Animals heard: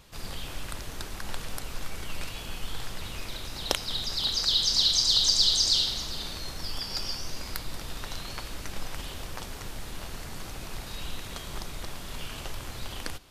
Black-throated Blue Warbler, Eastern Wood pewee, Hermit Thrush, Ovenbird, Red-eyed Vireo, Scarlet Tanager